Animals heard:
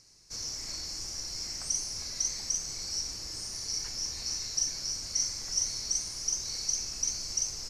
Plain-winged Antshrike